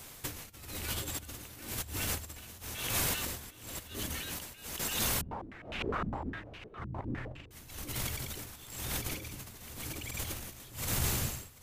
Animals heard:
Blacksmith Lapwing, Egyptian Goose